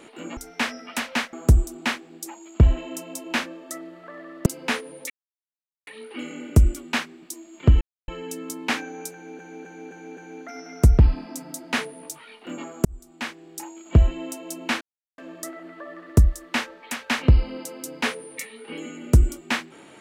Lofi Loop Scoop
percs, drum-loop, perc-loop, lo-fi, groovy, music, garbage, lofi, beat, song, background-music, percussion-loop, quantized, instrumental, vintage, rubbish, hiphop